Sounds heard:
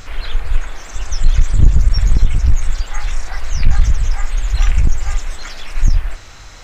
bird, dog, wild animals, animal, domestic animals and pets